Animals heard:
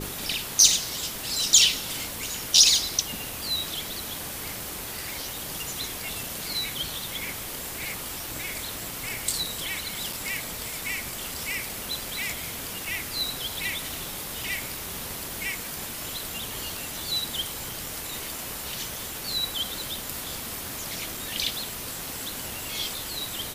Red-backed Scrub-Robin, White-bellied Go-away-bird, White-browed Sparrow-Weaver